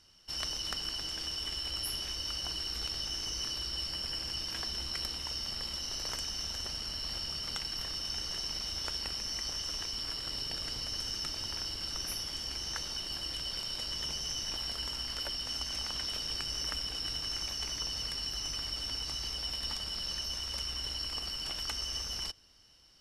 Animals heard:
White-eared Ground-Sparrow